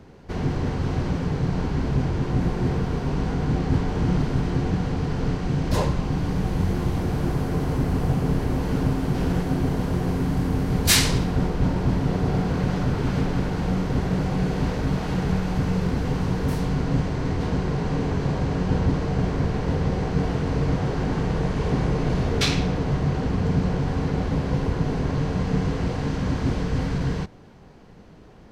inside the 'cremallera' of núria, a little train climbing the Pyrenees mountains
more quiet take